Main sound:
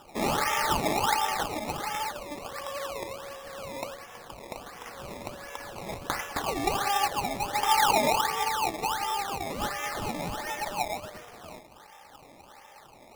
mosquito